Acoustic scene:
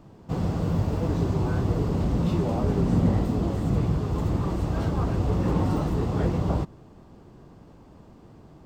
subway